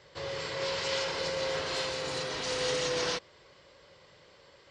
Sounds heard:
fixed-wing aircraft and airplane, aircraft, vehicle